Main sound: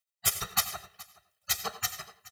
cough